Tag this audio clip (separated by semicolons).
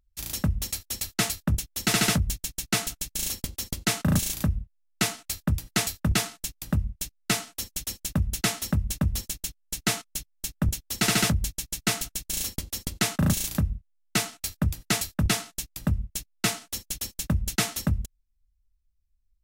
cut; hiphop; stuff